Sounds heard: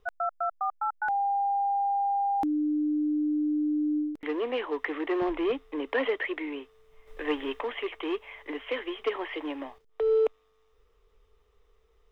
telephone, alarm